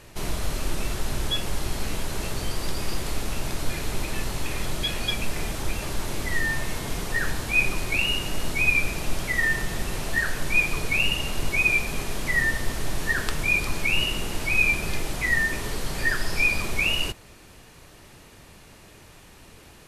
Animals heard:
Tropical Kingbird, Yellow-backed Oriole